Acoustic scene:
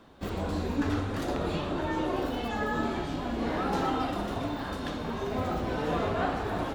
cafe